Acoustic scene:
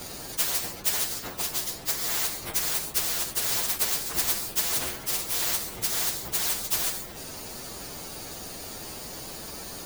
kitchen